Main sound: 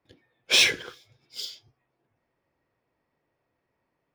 sneeze